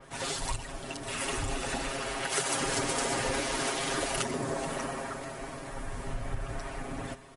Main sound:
waves